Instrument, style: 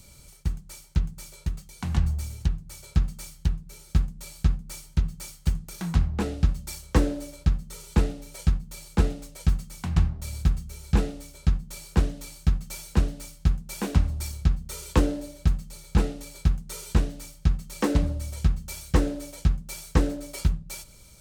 drum kit, dance